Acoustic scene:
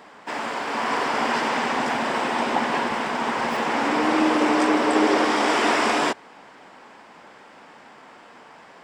street